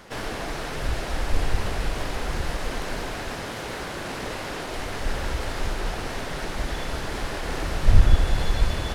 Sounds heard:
stream, water